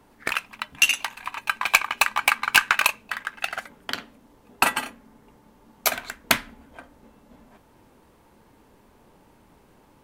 opening mono
i opened a tin
open, sound, tin